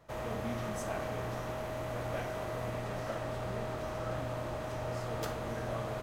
General Fusion industrial workshop office ambience1 computer room with conversation and heavy workshop bg